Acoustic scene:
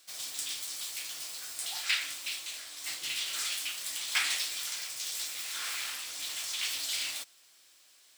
restroom